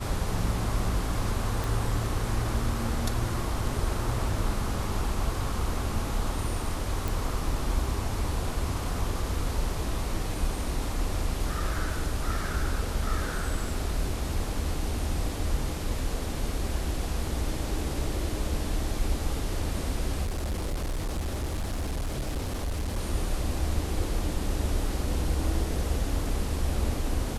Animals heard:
American Crow